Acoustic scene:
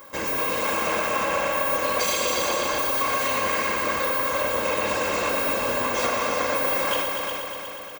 crowded indoor